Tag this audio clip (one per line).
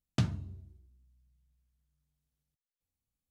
drumset
kit
set
tom
drum
realistic
low
pack